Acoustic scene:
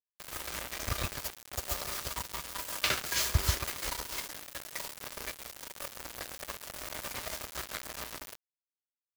restroom